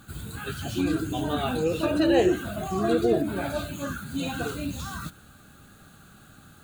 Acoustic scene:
park